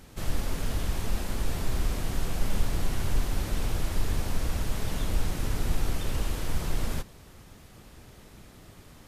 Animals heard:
Red-eyed Vireo